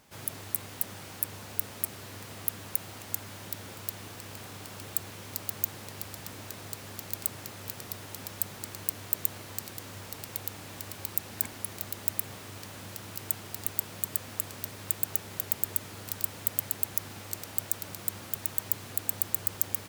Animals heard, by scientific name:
Canariola emarginata